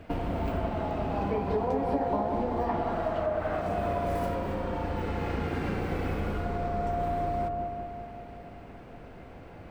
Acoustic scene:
subway